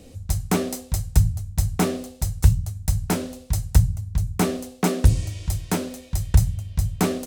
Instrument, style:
drum kit, rock